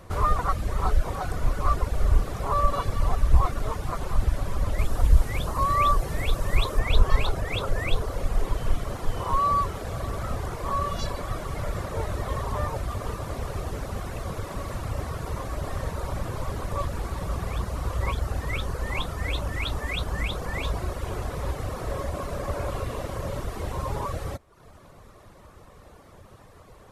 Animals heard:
Canada Goose, Northern Cardinal